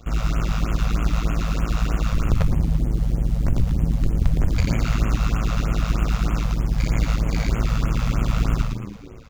Phone Circuitry
An LG G2 hooked up to my DR-01 and messed around with. Weird sounds.
interference, phone, hum, glitch, electronic, buzz, noise, lo-fi, digital